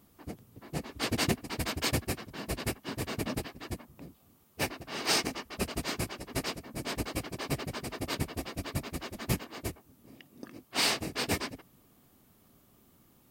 Dog - Snif - Sniffing - Animal - Breathing - Search
Animal, Breath, Breathing, Dog, Dogs, Search, Searching, Snif, Sniffing